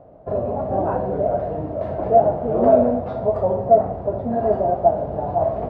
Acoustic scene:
restaurant